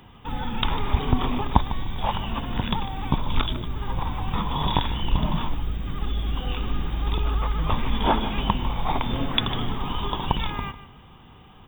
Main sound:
mosquito